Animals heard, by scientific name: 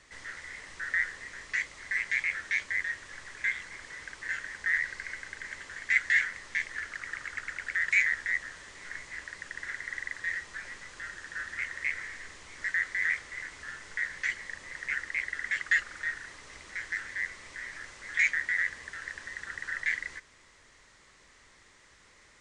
Boana bischoffi